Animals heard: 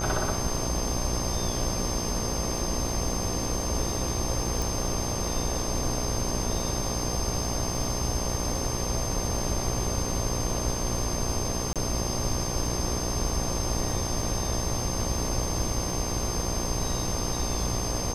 unidentified bird